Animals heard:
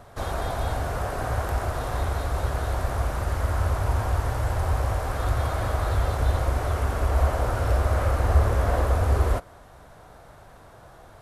Black-capped Chickadee